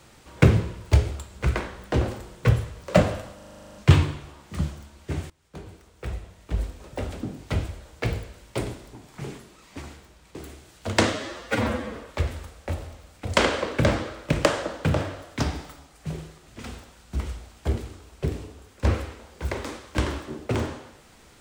Walking up wooden stairs in cement hallway
walking up a wooden staircase with turns in a concrete stairwell Recorded with iPhone 12
footsteps, stairs, steps, walk, walking